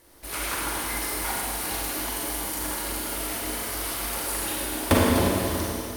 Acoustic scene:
kitchen